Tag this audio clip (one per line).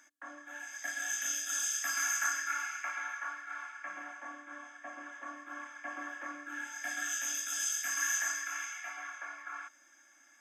drums-beat
drums
fx
drums-loop
texture
psychedelic
vcoder
ambient